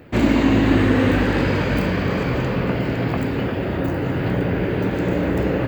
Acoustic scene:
street